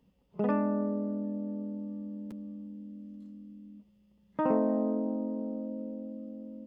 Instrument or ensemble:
electric guitar